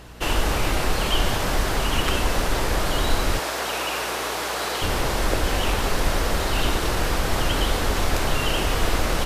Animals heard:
Red-eyed Vireo